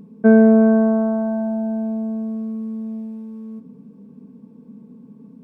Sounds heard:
acoustic guitar, guitar, plucked string instrument, musical instrument, music